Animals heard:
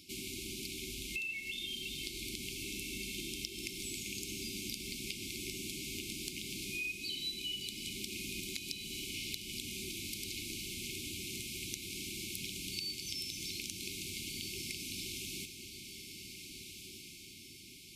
Hermit Thrush